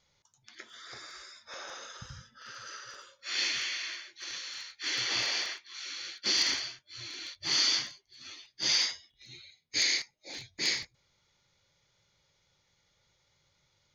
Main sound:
sigh